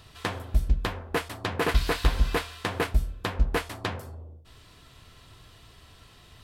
100 BPM Insistant drum fill 2 mix
Fill for Frenetic Brush Beat 100 BPM Created with DP & MACH 5
frenetic, fill, beat, 100